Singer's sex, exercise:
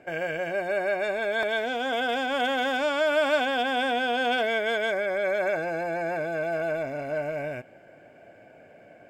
male, scales